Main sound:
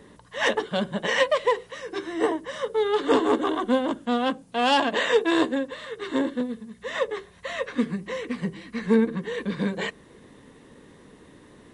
crying